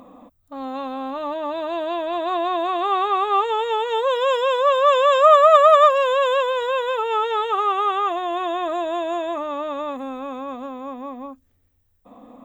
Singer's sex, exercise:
female, scales